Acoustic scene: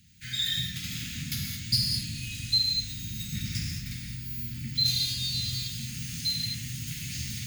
bus